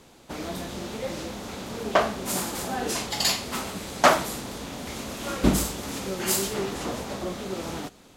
Ambient in a kitchen in a restaurant in Spain, that includes cutlery, appliances, cutting, chopping and frying with some air conditioning